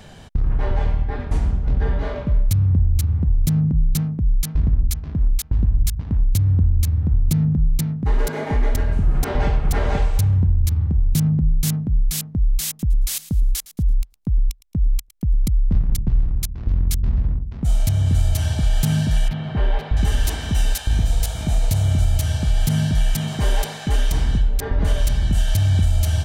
Minimal Techno with Real Drums
Some minimal techno with some nice roomy drumbreaks and drumhits I recorded myself.